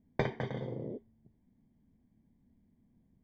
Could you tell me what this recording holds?
Øl Dåse 5
this sound is made using something in my kitchen, one way or another
hit, percussion, kitchen